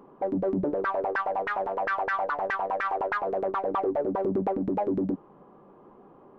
acid vision-1
done with analog gear.